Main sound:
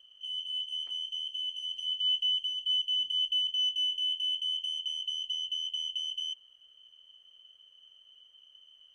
fire alarm